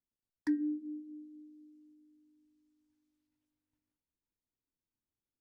all 7 pingy thingies pinged in sequence on a coconut piano bought in horniman museum